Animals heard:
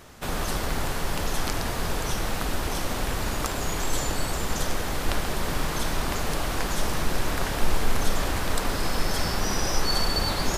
Black-throated Green Warbler, Blackburnian Warbler, Red Squirrel